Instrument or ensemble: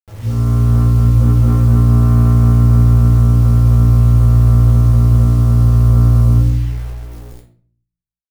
contrabass